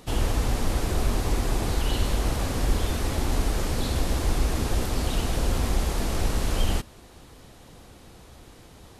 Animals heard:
Red-eyed Vireo